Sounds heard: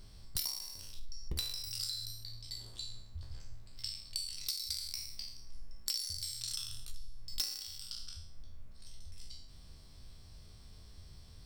chink and clink, glass